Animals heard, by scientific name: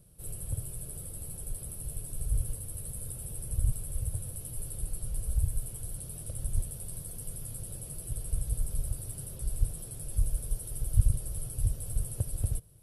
Diceroprocta vitripennis